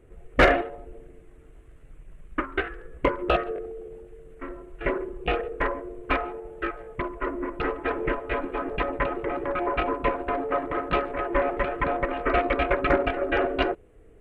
antique metal votive holder1(2-1 mixdown)
An earlier sound of me hitting an antique votive holder
was modified(see tagline). When I re-processed the sound
I stretched the sample out and gave it more re-verb while
also lowering the pitch.
banging, hit, bang, metallic, muted-cymbals, cowbells